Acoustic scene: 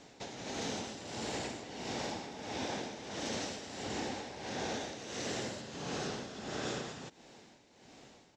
street